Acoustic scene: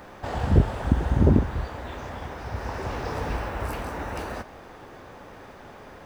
street